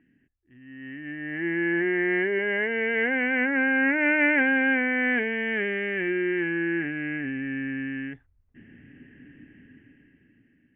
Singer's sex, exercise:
male, scales